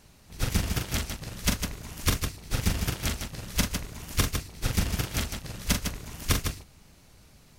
wax paper cut looped played backwards & layered with original
I took a clip from the audio I recorded of wax paper crinkling, cut a segment from it, played it backwards, put it on loop, layered it with the original, and this is what I got. There is an somewhat syncopated pattern to the sounds, but the audio is cut off before it makes a full cycle. Enjoy.
experimental, logic